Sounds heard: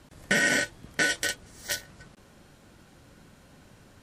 fart